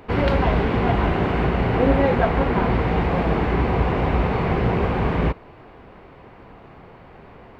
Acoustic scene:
subway